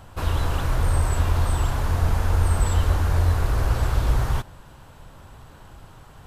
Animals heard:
Cedar Waxwing, Red-breasted Nuthatch, Red-eyed Vireo